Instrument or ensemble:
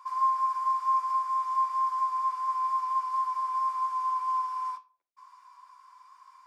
ocarina